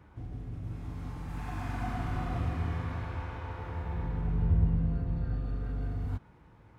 Wind space nebula
Harsh Atonal harmonic wind texture, created by banks of bandpass and peak/notch resonant noise filters randomly flowing up and down. Created in Max/Msp and mastered in Logic 7 Pro.
wind, competition, nebula, space